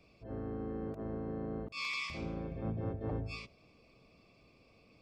Halloween - Organ Music
organs good for halloween
Halloween, organ, sound